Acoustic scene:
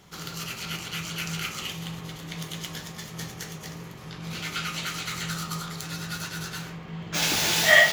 restroom